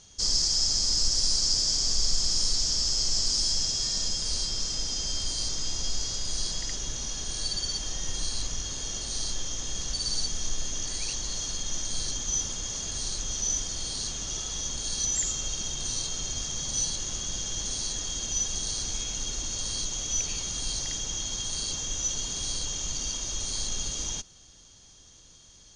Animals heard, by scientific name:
Leptodactylus latrans